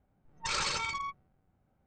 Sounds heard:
screech